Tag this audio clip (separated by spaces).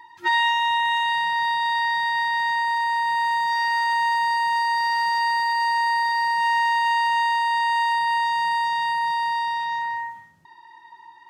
asharp5 long-sustain midi-note-82 midi-velocity-62 multisample single-note vsco-2 woodwinds